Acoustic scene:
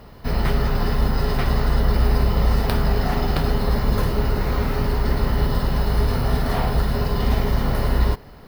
elevator